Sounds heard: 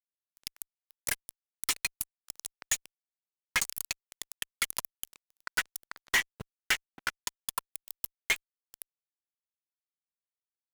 crushing